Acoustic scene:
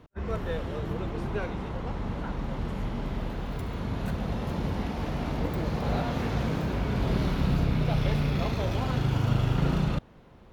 residential area